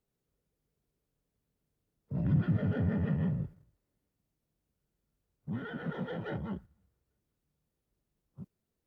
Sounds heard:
livestock and farm animals and working animals, animal